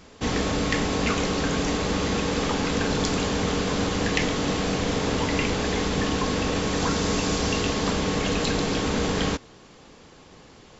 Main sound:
pump